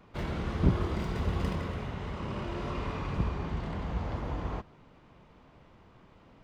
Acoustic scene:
residential area